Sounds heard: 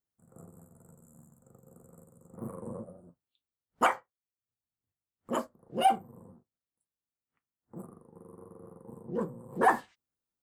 growling, animal